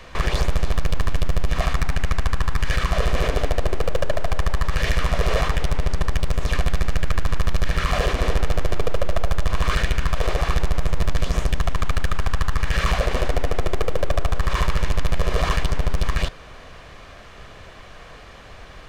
scaryscape motorbrainwashing
a collection of sinister, granular synthesized sounds, designed to be used in a cinematic way.
abrasive, abstract, alien, ambience, ambient, atmosphere, bad, bakground, cinematic, creepy, criminal, dark, drama, drone, effect, electro, engine, experiment, fear, film, filter, future, granular, horror, illbient, industrial, lab, machine, monster, motor